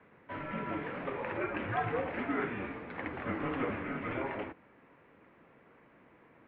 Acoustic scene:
crowded indoor